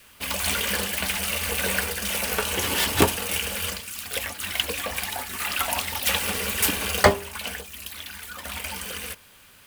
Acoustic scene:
kitchen